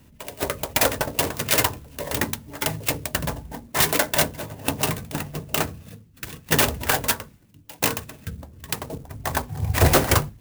Some Foley i did for a tv-production.
For professional Sounddesign/Foley just hit me up.